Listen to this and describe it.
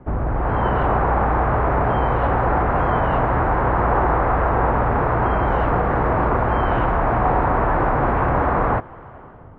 SonyECMDS70PWS squirel hawk
bird, digital, electet, field-recording, hawk, microphone, squirrel, test